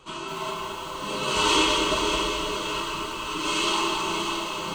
contact mic on satellite dish05
Contact mic on a satellite dish. Rubbing a piece of metal on the satellite dish.
contact-mic, metal, metallic, piezo, scrape, scraping, swish, swishing, tines